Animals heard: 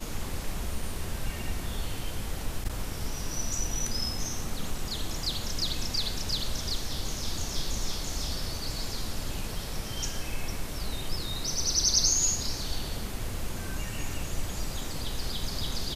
Black-and-white Warbler, Black-throated Blue Warbler, Black-throated Green Warbler, Chestnut-sided Warbler, Mourning Warbler, Ovenbird, Unknown, Wood Thrush